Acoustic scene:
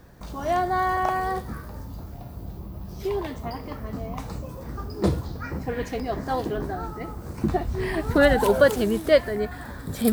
residential area